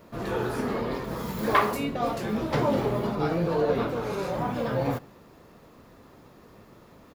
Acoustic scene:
restaurant